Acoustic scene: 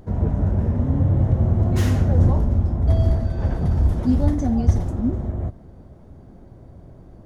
bus